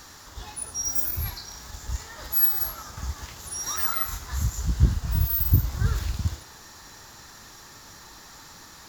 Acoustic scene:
park